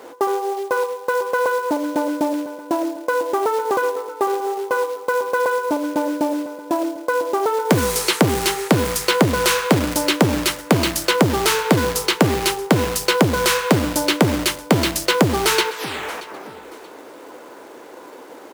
This sound was created using the "The Legend" synthesizer.
BPM 120